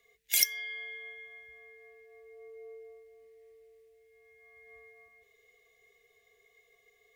unsheathe sword anime like
unsheathe sword but Anime-like effect
anime, unsheathe, dreamlike, metal, samurai, knife, hit, desenvainar, medieval, impact, sword